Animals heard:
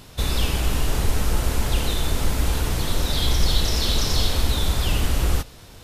Blue-headed Vireo, Ovenbird